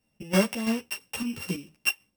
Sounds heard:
female speech and woman speaking, speech, human voice